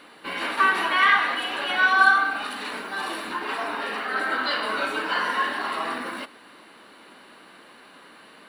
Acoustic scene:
cafe